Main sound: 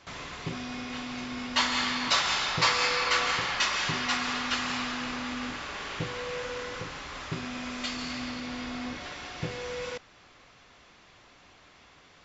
slide rail